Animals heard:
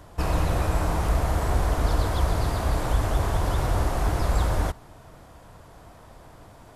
American Goldfinch